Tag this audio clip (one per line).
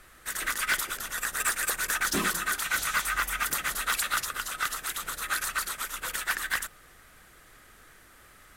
Brussels
Sint